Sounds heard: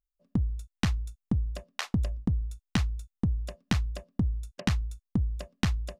drum kit, percussion, musical instrument, music